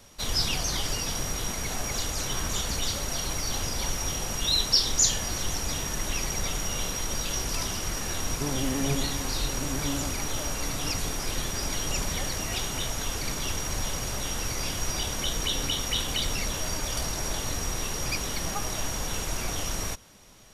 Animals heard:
Gray Apalis